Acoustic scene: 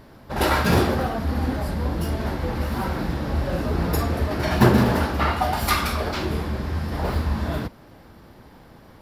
restaurant